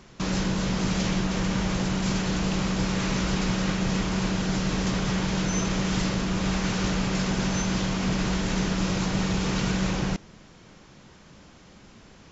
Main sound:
pump